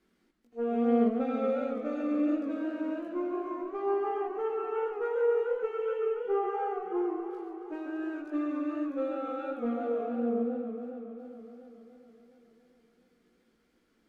Sax Alto - A# Major
Part of the Good-sounds dataset of monophonic instrumental sounds.
instrument::sax_alto
note::A#
good-sounds-id::6853
mode::major
alto, good-sounds, AsharpMajor, sax, neumann-U87, scale